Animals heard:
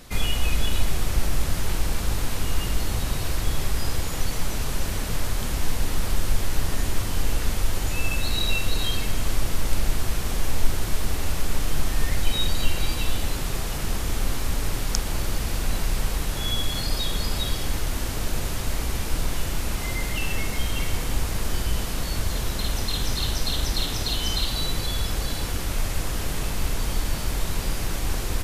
Black-throated Green Warbler, Hermit Thrush, Ovenbird